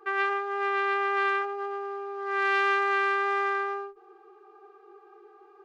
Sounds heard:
trumpet, brass instrument, musical instrument, music